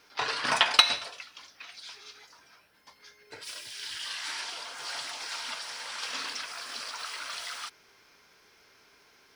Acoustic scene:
kitchen